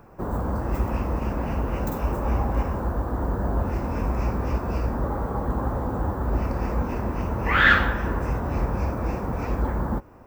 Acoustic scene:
park